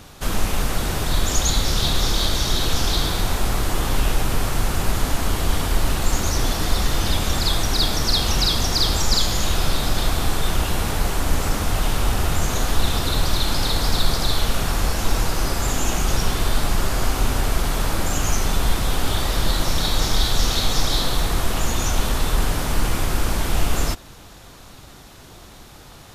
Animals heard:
Black-capped Chickadee, Ovenbird